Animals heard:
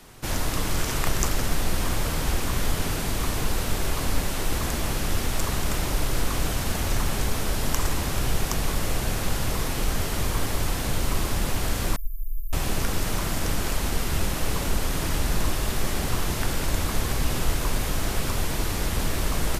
Eastern Chipmunk